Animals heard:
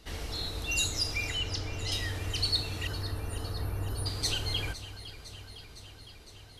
Gray Catbird